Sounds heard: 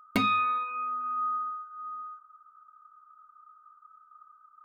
acoustic guitar, guitar, plucked string instrument, musical instrument, music